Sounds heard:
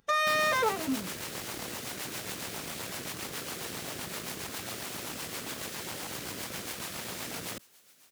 wind instrument and woodwind instrument, musical instrument, music